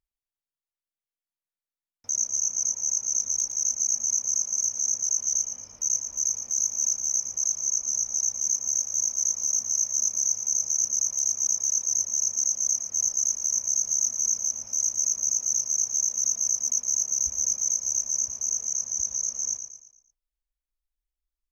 Grillons-Amb nuit3
Some crickets during the night in Tanzania recorded on DAT (Tascam DAP-1) with a Sennheiser ME66 by G de Courtivron.